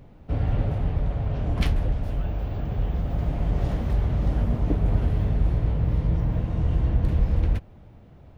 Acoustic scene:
bus